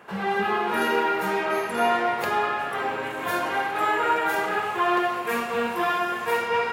A youth orchestra at a fiesta in a small town east of Madrid. That's my
niece on saxophone ;-}. Recorded with the built-in stereo mic of a mini-DV camcorder.